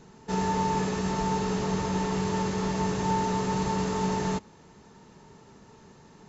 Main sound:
pump